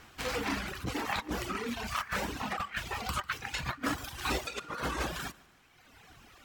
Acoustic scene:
restaurant